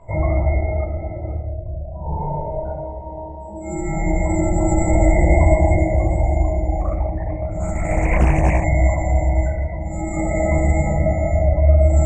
Designed Sci-Fi Atmospheres - Harmonic - 018
spaceship, atmosphere, Sound-design, interference, ambience, soundscape, ui, hum, Sound-Effect, interface, noise, futuristic, space, deep, designed, whoosh, scifi, electricity, fx, sci-fi, sfx, pad, drone, ambient, processed, power, effect, engine, transition